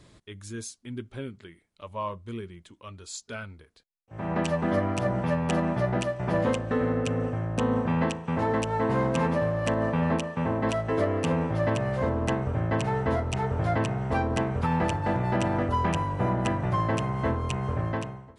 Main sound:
speech